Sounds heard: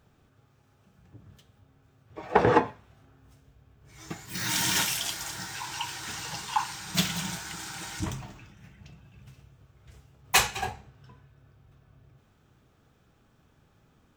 cutlery dishes, running water